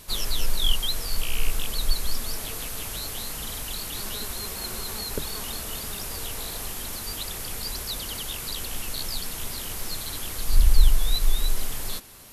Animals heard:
Eurasian Skylark